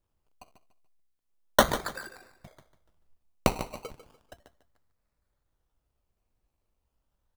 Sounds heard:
shatter, glass